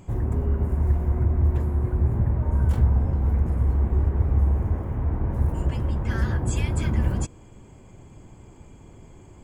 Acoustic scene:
car